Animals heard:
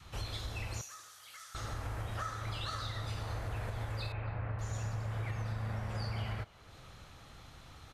American Crow, Gray Catbird